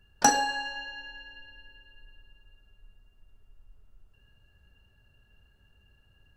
Toy records#02-C#3-01
Complete Toy Piano samples. File name gives info: Toy records#02(<-number for filing)-C3(<-place on notes)-01(<-velocity 1-3...sometimes 4).
studio, instruments, instrument, sample